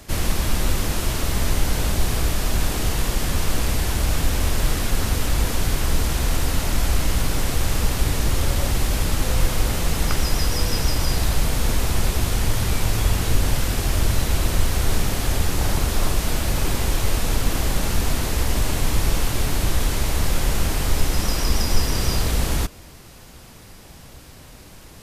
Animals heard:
Yellow-rumped Warbler